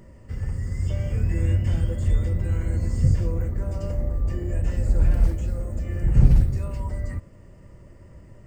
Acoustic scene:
car